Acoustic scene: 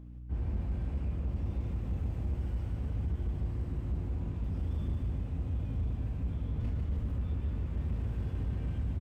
bus